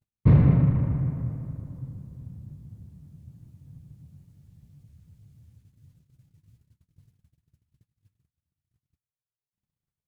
Frequency Impact 06
Synthesized using Adobe Audition
frequency, synthesis